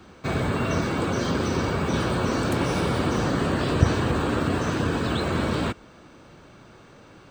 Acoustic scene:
residential area